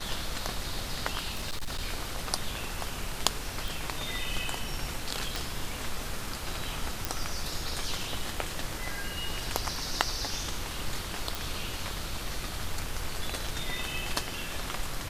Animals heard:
Black-throated Blue Warbler, Chestnut-sided Warbler, Ovenbird, Red-eyed Vireo, Wood Thrush